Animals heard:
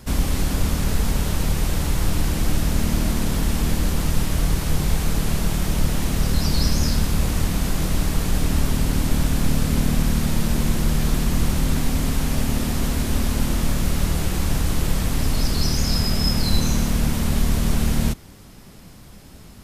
Black-throated Green Warbler, Magnolia Warbler